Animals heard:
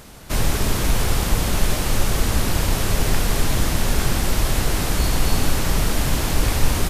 Black-throated Green Warbler